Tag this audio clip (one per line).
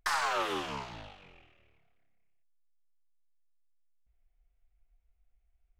weapon
zap
sci-fi
shoot
lazer
laser